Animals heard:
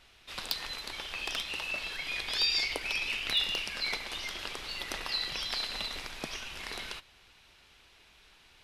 Apapane, Hawaii Amakihi, Red-billed Leiothrix